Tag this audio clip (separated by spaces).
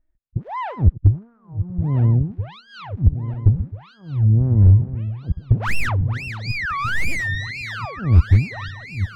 cartoon funny